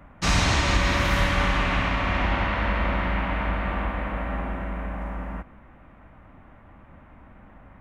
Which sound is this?
This is a 30 seconds track inspired by the Marvel Fanfares intros in the MCU movies. It can be used as a soundtrack for an intro, trailer or video. I made it using The BBC Symphony Orchestra Discover by Spitfire.